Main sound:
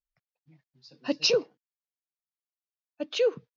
sneeze